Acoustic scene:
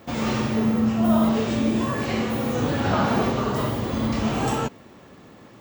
crowded indoor